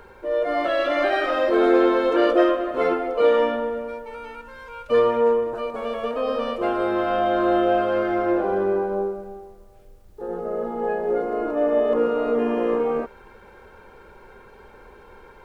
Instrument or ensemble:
wind octet